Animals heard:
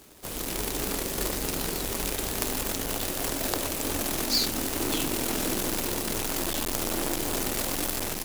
Hawaii Amakihi